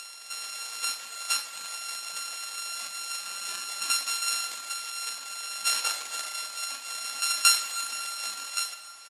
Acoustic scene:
cafe